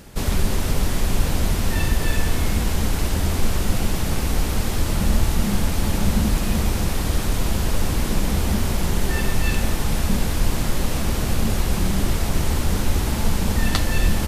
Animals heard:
Blue Jay